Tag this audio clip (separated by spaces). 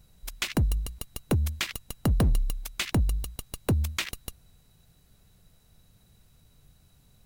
101bpm beat cheap distortion drum drum-loop drums engineering loop machine Monday mxr operator percussion-loop PO-12 pocket rhythm teenage